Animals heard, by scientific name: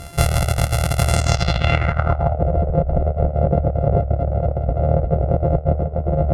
Tettigonia cantans